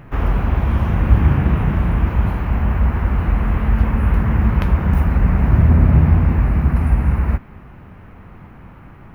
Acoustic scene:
residential area